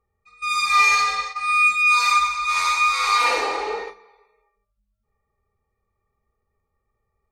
The stools in the operating theatre, in the hospital in which I used to work, were very squeaky! They were recorded in the operating theatre at night.
stool, hospital, metal, percussion, friction, squeak